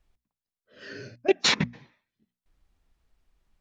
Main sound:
sneeze